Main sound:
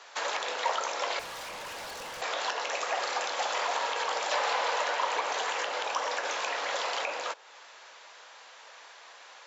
pump